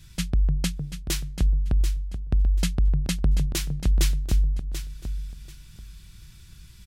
DM 98 808 stp
Vintage drum machine patterns
DrumLoop, Electro, Drums, Drum, IDM, Electronic, Trap, Machine, Vintage